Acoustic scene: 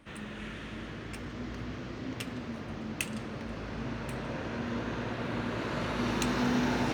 street